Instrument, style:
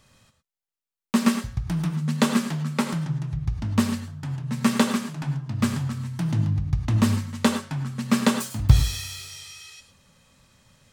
drum kit, pop